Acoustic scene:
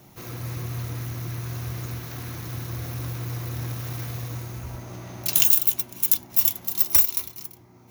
kitchen